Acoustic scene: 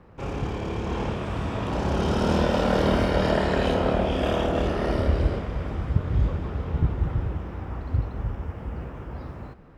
residential area